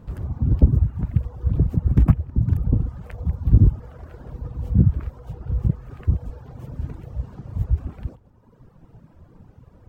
A stroll through an industrial estate
A walk on a windy day through an industrial estate
Road, beeps, estate, industrial, general-noise, Cars